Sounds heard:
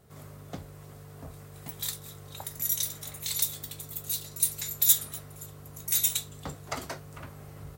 door open close, footsteps, keychain